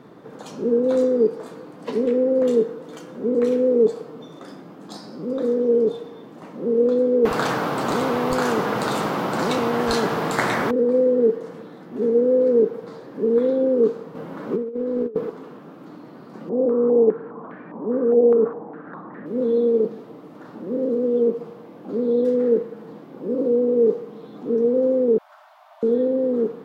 this cooing pigeon was recorded quite close, with Senn MKH60+MKH30 into FR2LE